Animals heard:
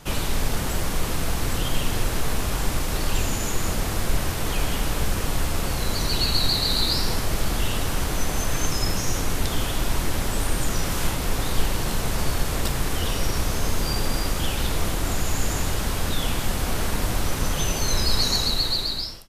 Black-capped Chickadee, Black-throated Blue Warbler, Black-throated Green Warbler, Red-eyed Vireo